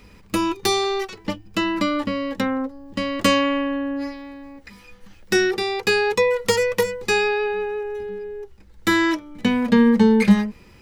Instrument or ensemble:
acoustic guitar